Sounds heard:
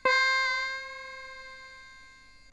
keyboard (musical), musical instrument, music